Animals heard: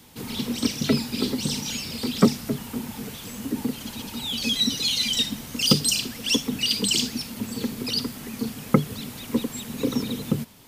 White-browed Sparrow-Weaver, White-headed Buffalo-Weaver